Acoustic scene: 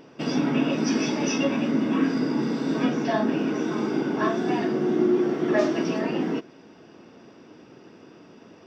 subway